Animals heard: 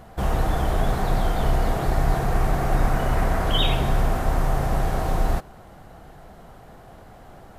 Blue-headed Vireo, Common Yellowthroat, Purple Finch